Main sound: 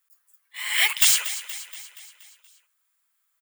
sneeze